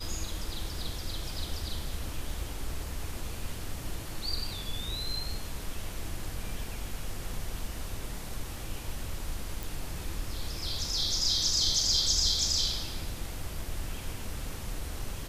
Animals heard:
Black-throated Green Warbler, Eastern Wood pewee, Ovenbird, Red-eyed Vireo